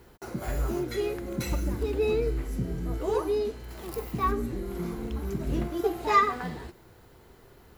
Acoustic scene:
restaurant